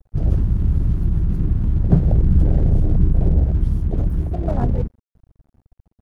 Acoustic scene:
bus